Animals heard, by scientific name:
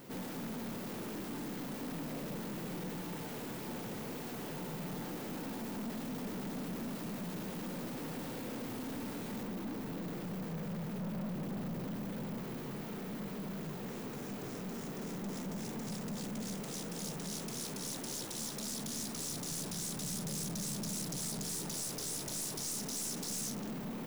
Chorthippus mollis